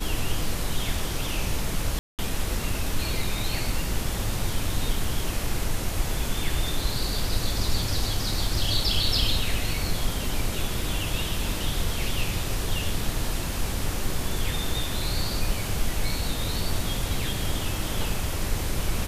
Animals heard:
Black-throated Blue Warbler, Eastern Wood pewee, Mourning Warbler, Ovenbird, Scarlet Tanager, Veery